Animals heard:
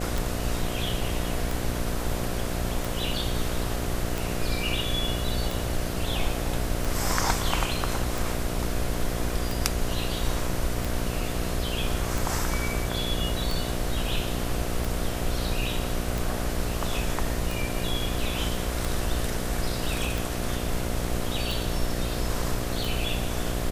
Hermit Thrush, Red-eyed Vireo